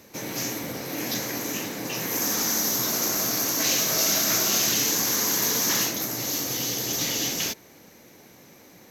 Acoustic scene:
restroom